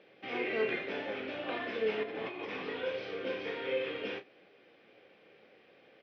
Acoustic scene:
restaurant